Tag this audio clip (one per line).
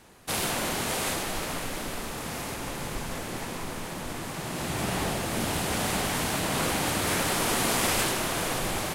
water
field-recording
waves
beach
ocean